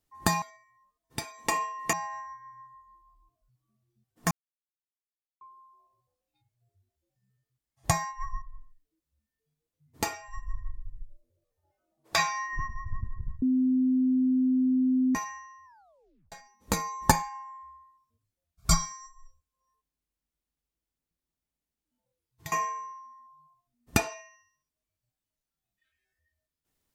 Hitting a metal spatula in various ways to create a couple of different sounds.